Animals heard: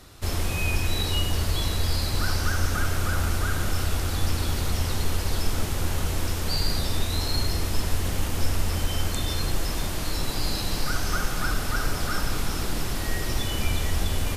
American Crow, Black-throated Blue Warbler, Eastern Wood pewee, Hermit Thrush, Ovenbird